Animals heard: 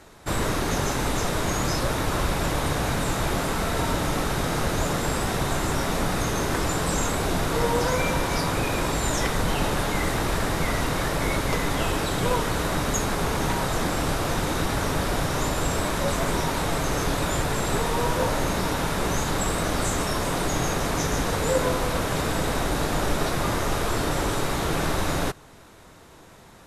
Steely-vented Hummingbird, Yellow-backed Oriole